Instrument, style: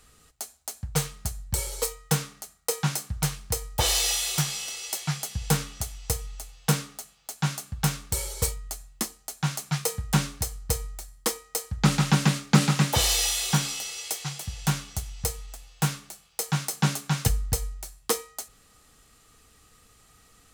drum kit, rock